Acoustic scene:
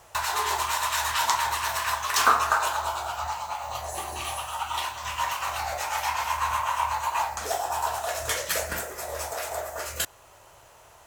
restroom